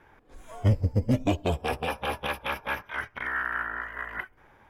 Demon evil laughing
My "evil" laughter slightly processed. Works wonderfully with some reverb. I left it dry on purpose.
laugh, scary